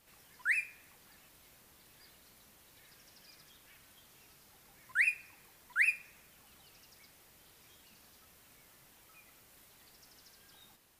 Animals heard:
Slate-colored Boubou